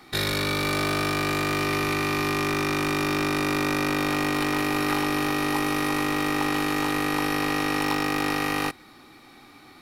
Coffee Machine - Brew 1
Brewing from a coffee machine
kettle, water, cup, hot, appliances, espresso, steam, maker, boiling, coffee-maker, tea, brewing, kitchen, coffee, time, appliance, machine, boil, brew